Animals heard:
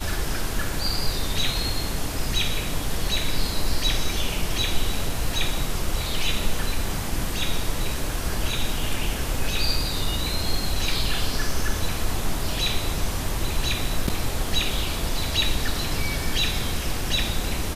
American Crow, American Robin, Black-throated Blue Warbler, Eastern Wood pewee, Hermit Thrush